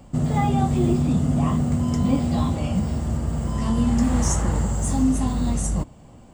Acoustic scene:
bus